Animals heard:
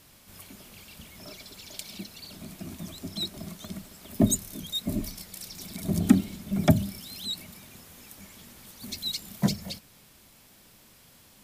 Red-billed Firefinch, Red-cheeked Cordonbleu